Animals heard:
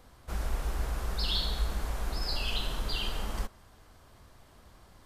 Red-eyed Vireo